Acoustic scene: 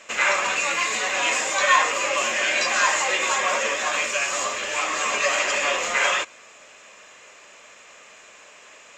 crowded indoor